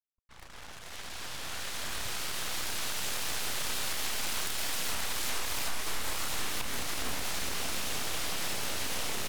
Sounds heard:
rain, thunderstorm, water